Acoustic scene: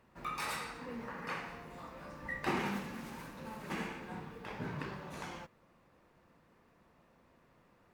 crowded indoor